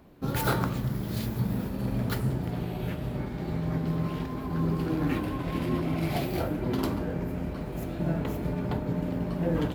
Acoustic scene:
cafe